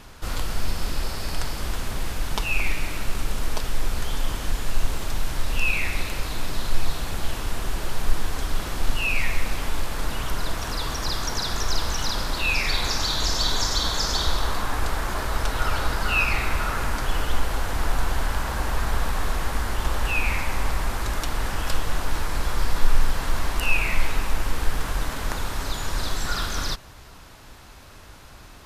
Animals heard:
American Crow, Blackburnian Warbler, Ovenbird, Pine Warbler, Red-eyed Vireo, Veery